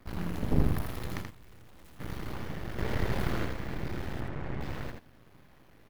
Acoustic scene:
residential area